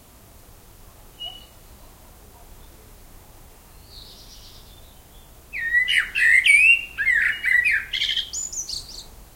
-64 OLOMUC BIRDS nicely separated one with quiet background
Recording of a birdsong in Olomuc, Czech Republic.
bird, birdsong, field-recording, nature, spring